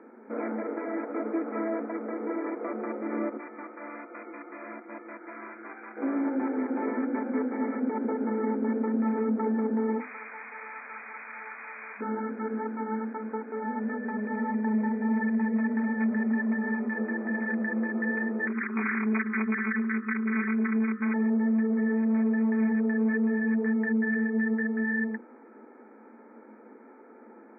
meditation music and voice by kris
did this on ableton with my own voice :)
voice, old-music, kris-klavenes, music